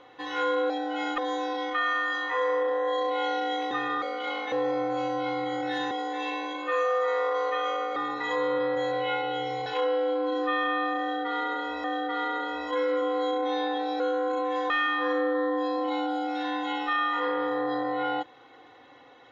church ringing
church bell in Naro-Fominsk (Russia)